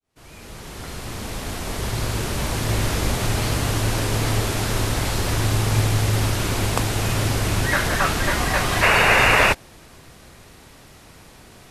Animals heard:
Colombian Chachalaca